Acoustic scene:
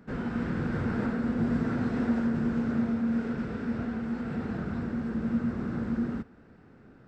subway